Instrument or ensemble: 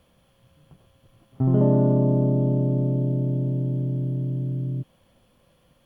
electric guitar